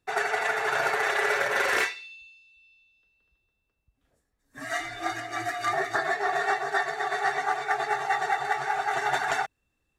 Metallic lid of pan rolling in the kitchen counter. Mic: Neumann KM 185 Supercardioid, Zoom F8 recorder